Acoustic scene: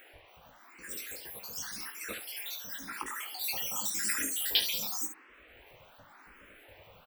restroom